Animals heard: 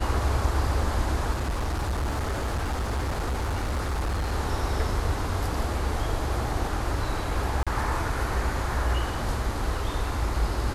American Robin, Eastern Towhee, unidentified bird